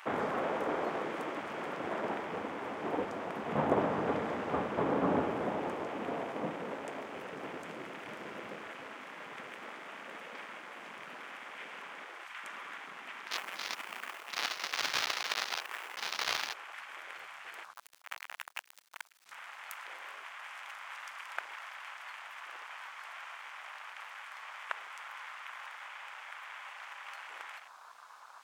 Light rain and thunder claps to close off summer. The classic development of a thunder storm with the wind playing around. Recorded with a Sony PCM-M10.